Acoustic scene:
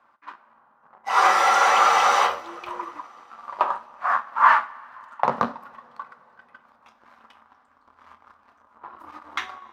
restroom